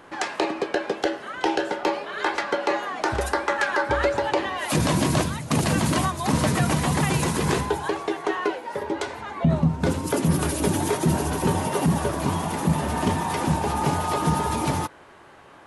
street carnival 2
street carnival music